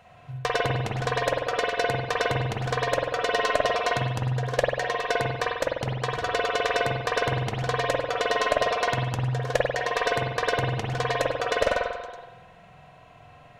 Arabic rythm
Arab, Rythm, Arabic